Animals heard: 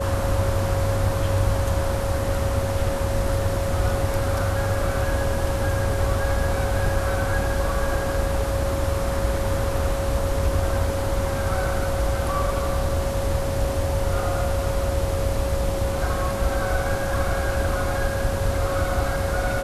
Canada Goose, Red-winged Blackbird